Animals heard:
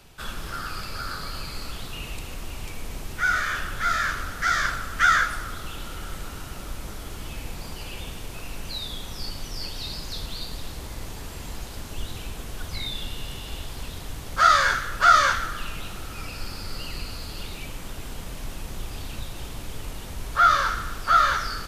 American Crow, American Robin, Louisiana Waterthrush, Pine Warbler, Red-winged Blackbird